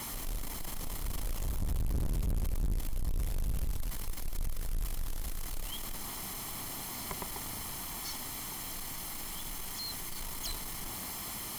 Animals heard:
Hawaii Amakihi, House Finch, Warbling White-eye